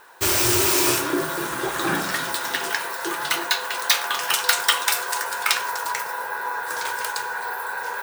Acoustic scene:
restroom